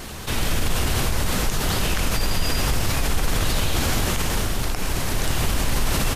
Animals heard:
Black-throated Green Warbler, Red-eyed Vireo